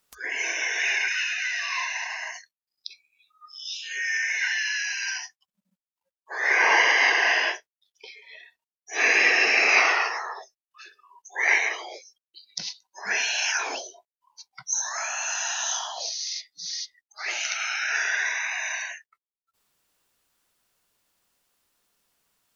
Xenomorph noises two
Alien, creepy, weird